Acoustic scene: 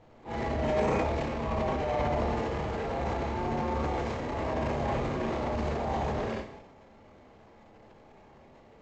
subway station